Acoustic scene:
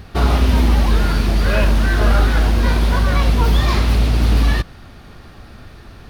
park